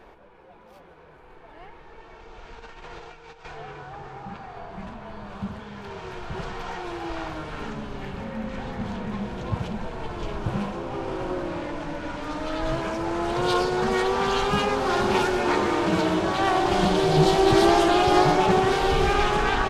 TC.Balcarce08.1turn.2
TC Race at Balcarce, Argentina. Cars came down-shifting to 1rst turn, engine exploding , and go accelerating to back-straight. Recorded with ZoomH4, LowGain
car, engine, explode, field, race, recording, zoomh4